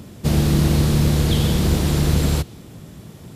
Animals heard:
Blue-headed Vireo, Golden-crowned Kinglet